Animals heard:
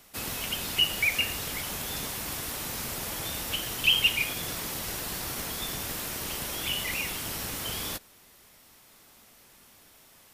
Common Bulbul